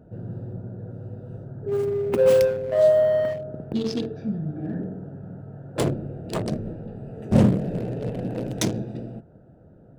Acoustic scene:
elevator